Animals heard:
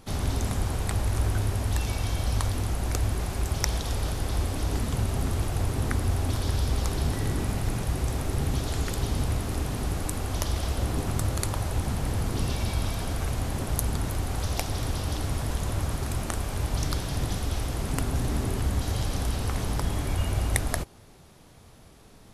Wood Thrush